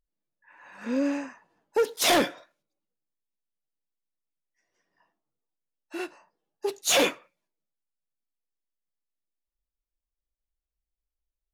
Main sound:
sneeze